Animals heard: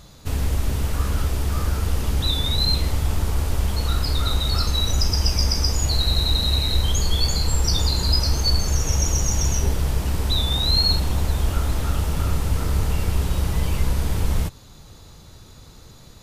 American Crow, American Robin, Eastern Wood pewee, Veery, Winter Wren